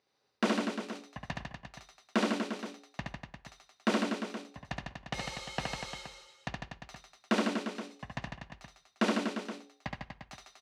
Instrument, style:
drum kit, hiphop